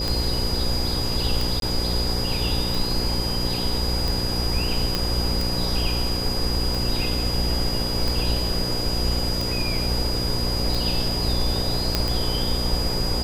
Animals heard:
Eastern Wood pewee, Great Crested Flycatcher, Ovenbird, Red-eyed Vireo